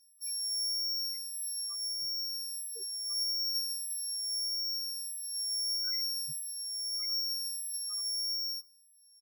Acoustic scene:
restroom